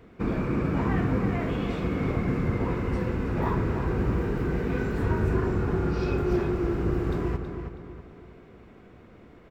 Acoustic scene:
subway